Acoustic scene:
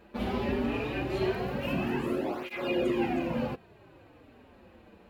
subway station